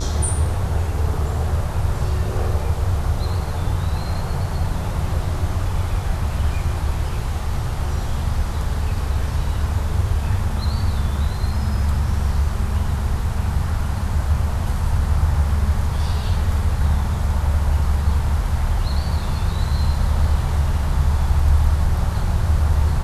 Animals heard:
Eastern Wood-Pewee, Gray Catbird, Ovenbird